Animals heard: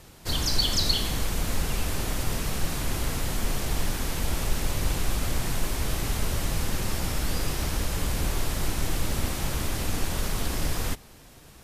Black-throated Green Warbler, Ovenbird